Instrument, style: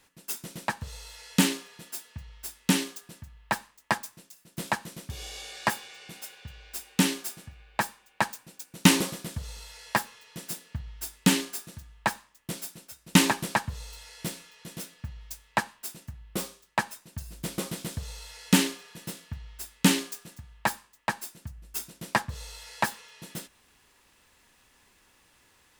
drum kit, funk